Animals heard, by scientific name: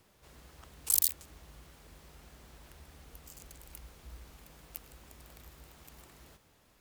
Chorthippus albomarginatus